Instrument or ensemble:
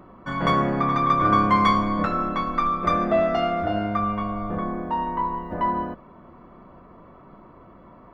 solo piano